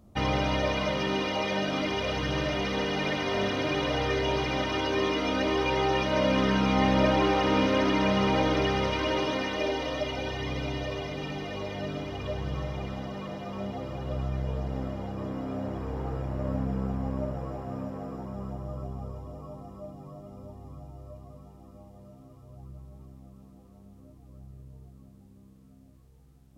moving strings
Sampled impression of one of the sounds I made on my Roland D50.
D50, Synthesizer